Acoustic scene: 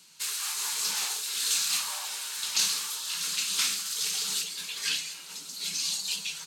restroom